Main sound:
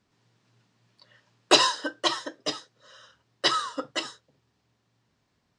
cough